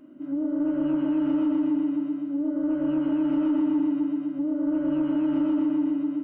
onboard alien craft
on-board a lo fi spaceship from the 50s.